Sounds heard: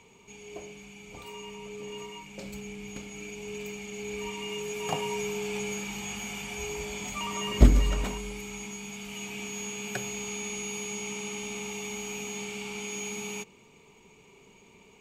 footsteps, phone ringing, vacuum cleaner, window open close